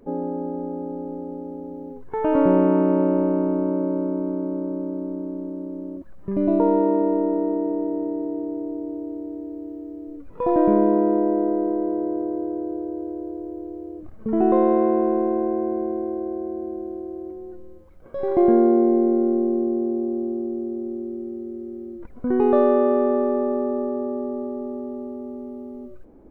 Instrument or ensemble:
electric guitar